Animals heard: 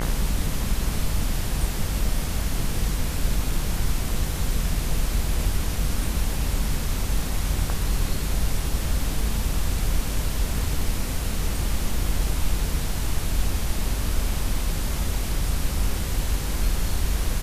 Black-throated Green Warbler